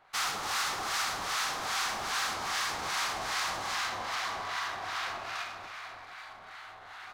London Bridge - Mass scream in Tate Modern
general-noise, soundscape, ambience, background-sound, atmosphere, ambiance, city, london, field-recording, ambient